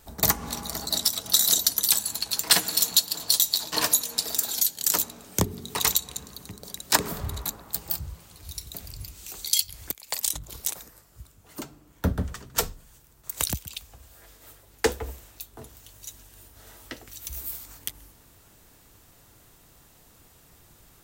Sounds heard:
door open close, footsteps, keychain